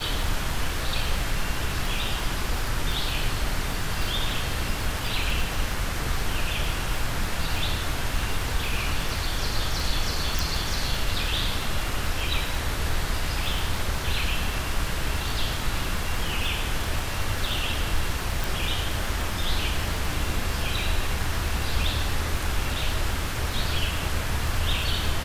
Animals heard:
Ovenbird, Red-eyed Vireo